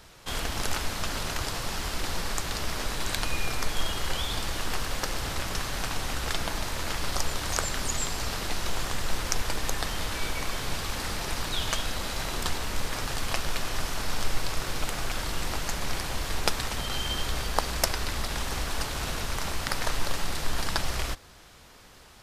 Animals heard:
Blackburnian Warbler, Blue-headed Vireo, Hermit Thrush